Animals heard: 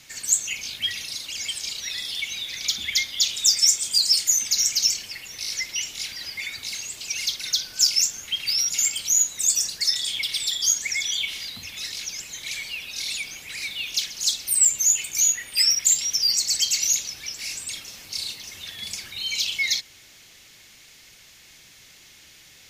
Amethyst Sunbird, White-browed Robin-Chat, White-browed Sparrow-Weaver